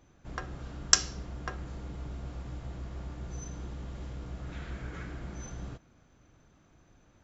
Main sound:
valve